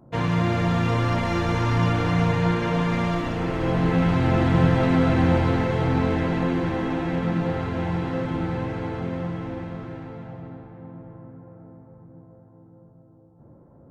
Orchestral Strings, Warm, A
Messing around with some sample libraries, I fell in love with this string sound and created a warm, musical phrase that is slow and calm, almost dream-like.
The progression is:
A-flat Major 7th
A Major 7th
A-flat Major 7th
A Major 7th
F Major 7th
B-flat Major Augmented 4th
F Major 7th
An example of how you might credit is by putting this in the description/credits:
Originally created in Cubase with the EastWest sample libraries on 18th September 2017.